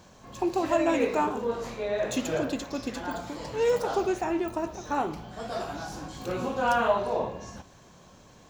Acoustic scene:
restaurant